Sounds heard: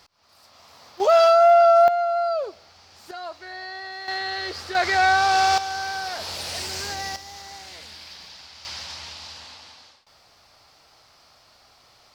yell, shout, human voice